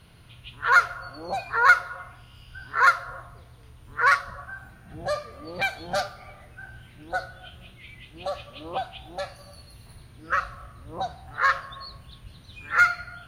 Some Canada Geese honking very loudly in the early morning in High Park in Toronto. Lots of other birds around too and an airplane, along with people walking by.